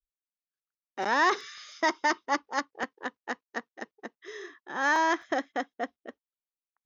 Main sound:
laughter